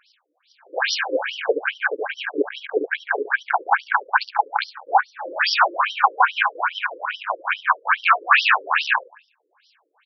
Evil Laugh 4
Mad Man Evil Laughing Like A Villain
Bad, Crazy, Deep, Evil, Free, Guy, Halloween, Laugh, Laughter, Villain